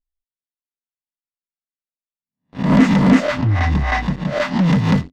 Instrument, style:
drum kit, neworleans